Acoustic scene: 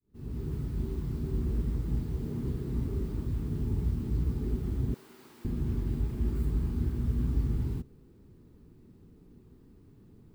residential area